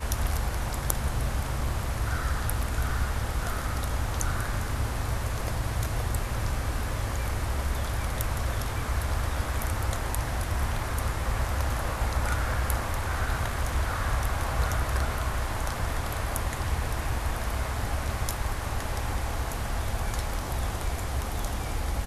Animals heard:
American Crow, Northern Cardinal